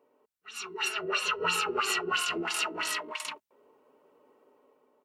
Low E string on acoustic guitar scrape slide with pick. Increased pitch, wah-wah effect at 31.2%, light tremolo,fade and noise reduction used. Recorded with Conexant Smart Audio using AT2020 mic, processed on Audacity.
spacey, wah, Wah-wah-wah, sliding, dizzy, slide, string, scrape, funky, spin, guitar, scraping, spinning